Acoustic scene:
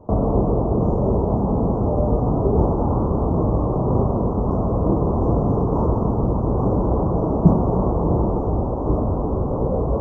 subway station